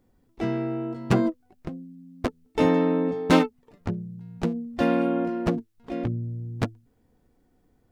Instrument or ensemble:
acoustic guitar